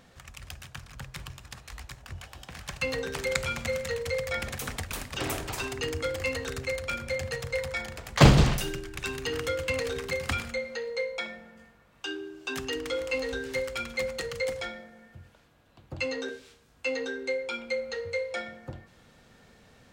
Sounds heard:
keyboard typing, phone ringing, window open close